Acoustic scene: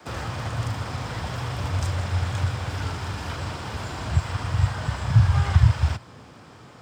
residential area